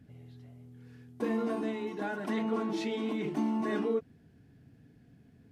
Mejdan na konci vesmíru
Ukázka kapely Demodex - Brno
instrumental, folk, punk